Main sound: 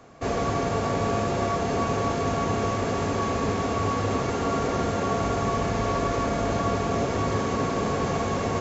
fan